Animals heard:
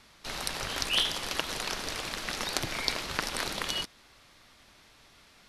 Iiwi